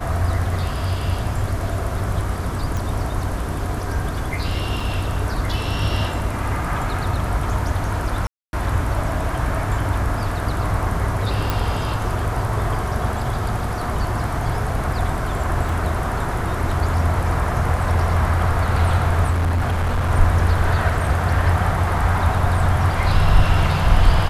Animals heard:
American Goldfinch, Red-winged Blackbird, Tufted Titmouse